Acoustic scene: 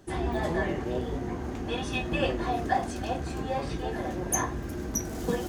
subway